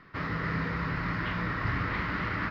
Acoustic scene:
street